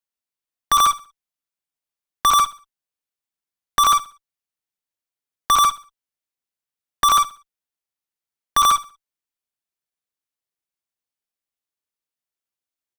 scanner blip
This is almost identical to a scanner sound on one of my sound effects CDs. I matched the pitch and wave shape using the FM synth and various tools in Sound Forge 8. I started with a .06 second sine wave at 1.2Hz - dropped it a bit.